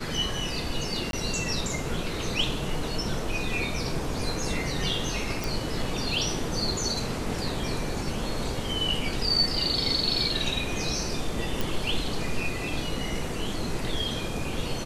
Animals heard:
Apapane, Hawaii Creeper